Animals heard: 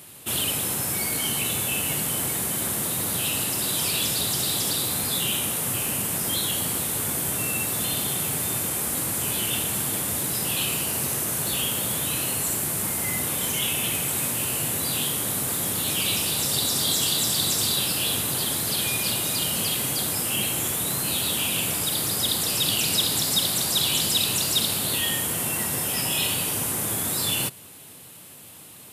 Black-throated Green Warbler, Eastern Wood pewee, Hermit Thrush, Ovenbird, Red-eyed Vireo